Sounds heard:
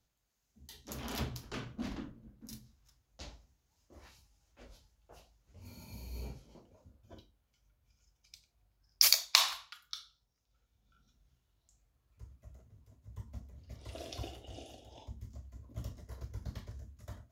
footsteps, keyboard typing, window open close